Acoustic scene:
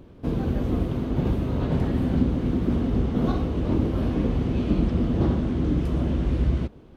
subway